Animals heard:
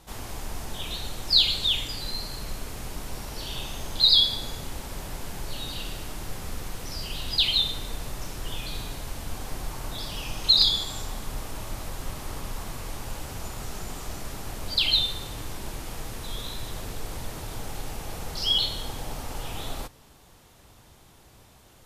Blackburnian Warbler, Blue-headed Vireo, Red-eyed Vireo, Unknown